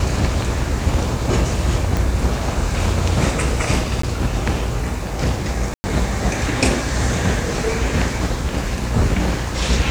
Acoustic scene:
residential area